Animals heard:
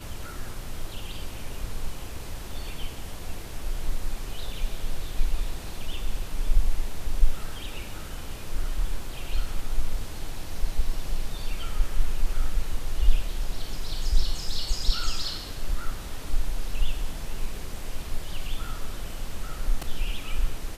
American Crow, Ovenbird, Red-eyed Vireo